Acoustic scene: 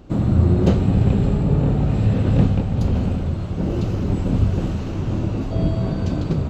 bus